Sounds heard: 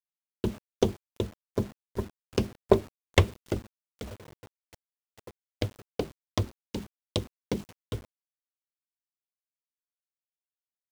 run